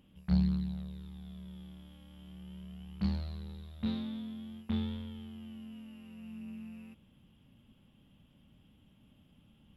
hauptteil fx3
harmonies with fx for sampling.
yamaha, an1-x, syntheline